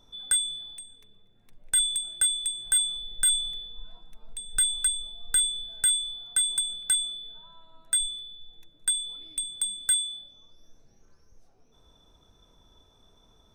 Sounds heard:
bicycle bell, bicycle, vehicle, alarm, bell